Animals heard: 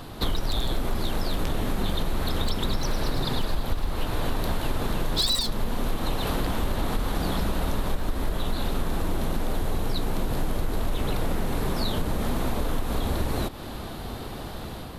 Eurasian Skylark, Hawaii Amakihi